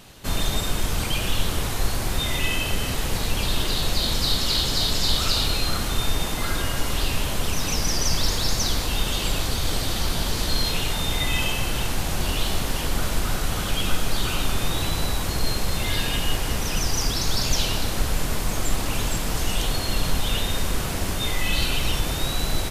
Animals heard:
American Crow, Black-capped Chickadee, Blackburnian Warbler, Chestnut-sided Warbler, Eastern Wood pewee, Ovenbird, Red-eyed Vireo, Wood Thrush